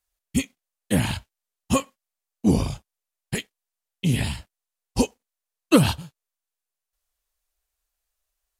Man Jumping Noises
A man who likes to jump from one cliff to another. Sometimes he falls.
man, voice, rpg, jumping, exhausted, human, male